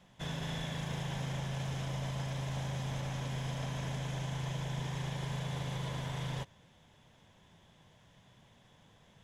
motorcycle dirt bike motocross onboard riding medium speed stereo